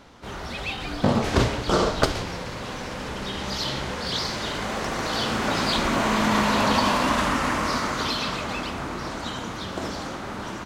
street birds cars pass real bumpy kids play shout interesting things1 faint radio music Montreal, Canada
pass, kids, birds, play, bumpy, Montreal, Canada, cars, street